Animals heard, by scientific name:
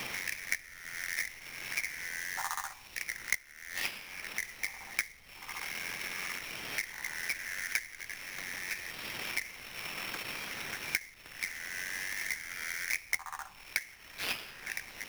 Dendropsophus minutus, Phyllomedusa sauvagii, Pithecopus azureus